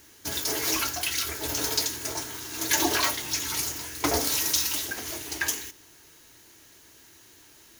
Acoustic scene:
kitchen